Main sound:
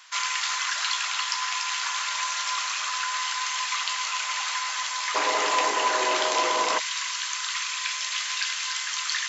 pump